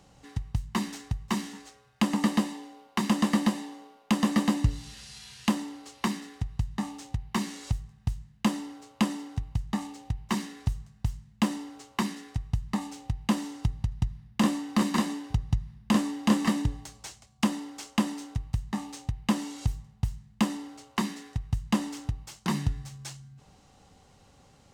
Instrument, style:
drum kit, funk